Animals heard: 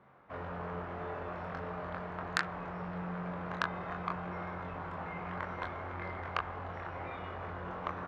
Blue Jay, Wood Thrush